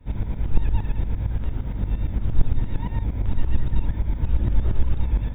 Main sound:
mosquito